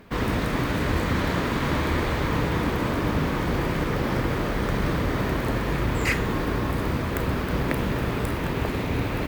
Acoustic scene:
residential area